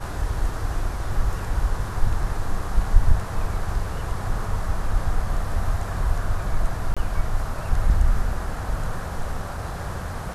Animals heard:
American Robin